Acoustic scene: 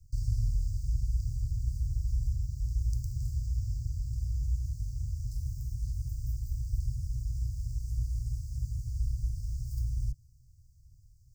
residential area